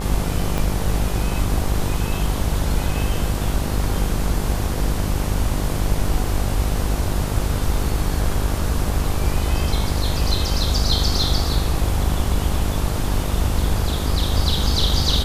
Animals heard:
American Robin, Ovenbird, Red-breasted Nuthatch